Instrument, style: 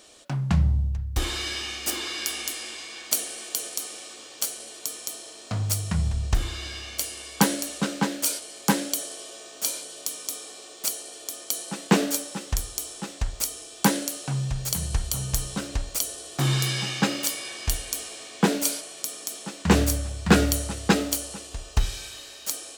drum kit, jazz